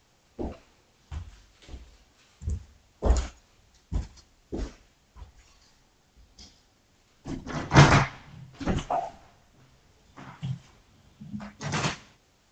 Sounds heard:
footsteps, window open close